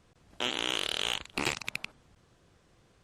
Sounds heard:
fart